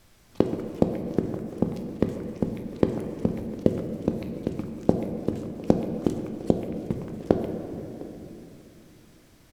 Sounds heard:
run